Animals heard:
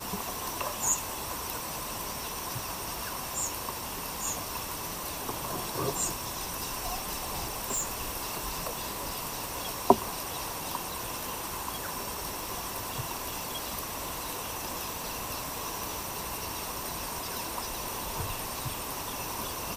White-eyed Slaty-Flycatcher